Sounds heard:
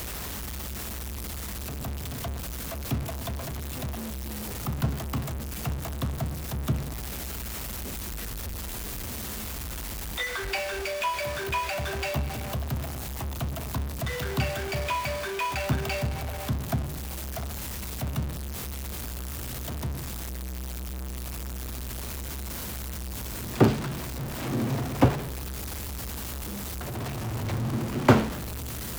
keyboard typing, phone ringing, wardrobe drawer open close